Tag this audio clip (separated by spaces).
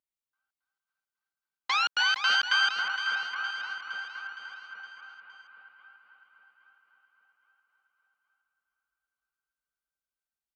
Hit Trap chop